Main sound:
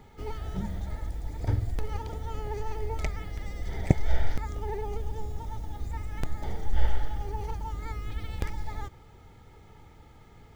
mosquito